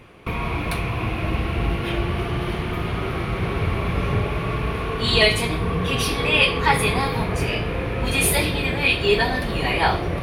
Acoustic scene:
subway